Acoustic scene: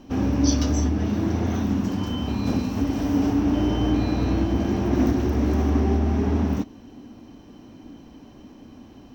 bus